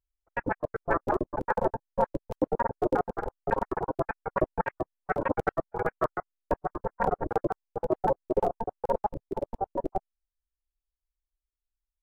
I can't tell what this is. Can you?
The files are small, so download time is quick.
Experimentation with programs that i "Rediscovered". I didn't think these "New" programs were worthy of using, but to my surprise, they are actually extremely interesting to work with!
These are really some bizarre effects that were produced with the new programs.
Linux iz c00l!
///////////// Enjoy!
Nonsense, Crazy, Sci-fi, Alien, Unusual, Alien-Species, Vocal, Outer-Space, Paranormal, Weird, Strange